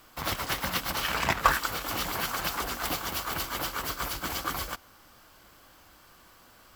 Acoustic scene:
kitchen